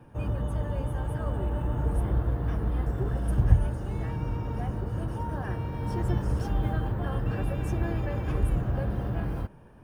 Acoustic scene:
car